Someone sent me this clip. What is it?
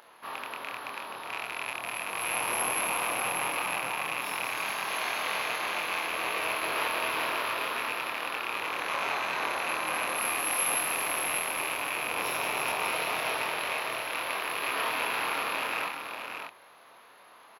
Ghosts in the Wind
Made with background in mind for horror oriented media.
Ambient, Atmosphere, Background, Cinematic, Dark, Drone, Film, Ghosts, Horror, Movie, Wind